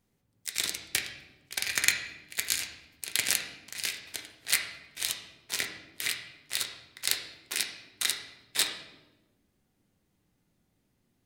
This is the sound of a 12" pepper grinder in use.
Recorded with a Schoeps MS mic setup onto a Sound Devices MixPre-6
dinner, grinder, canteen, pepper, salt, cafe, diner, food, plates, restaurant, eat, dish, eating, breakfast, plate, lunch, dining